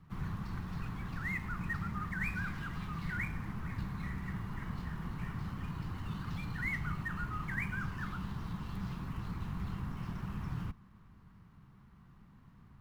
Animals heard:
Cape Robin-Chat